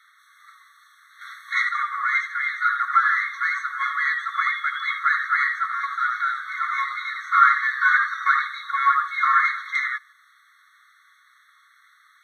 Quiet race before storm
This is the sound of horses walking by at Arapahoe Park in Colorado. It hasn't started raining yet so in this recording the track was listed as fast. The crowd sounds are relatively quiet.
crowd, horse, racing, announcer, horse-race, race, track, horse-racing, fast